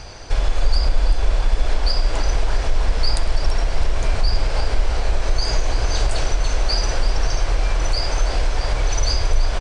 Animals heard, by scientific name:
Adenomera marmorata